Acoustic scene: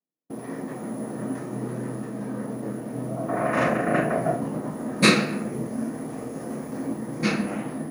elevator